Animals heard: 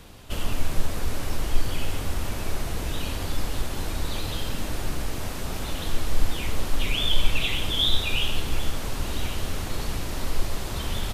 Blue-headed Vireo, Scarlet Tanager